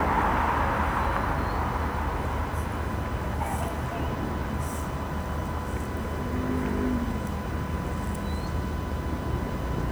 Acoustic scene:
street